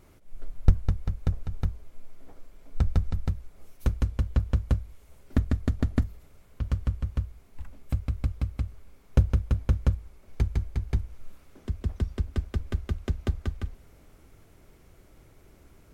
tapping on glass
Different sounds of me tapping on a glass table.
glass, knock, knocking, tap, tapping